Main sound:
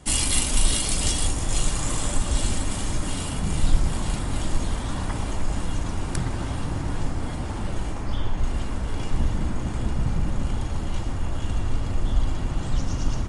bicycle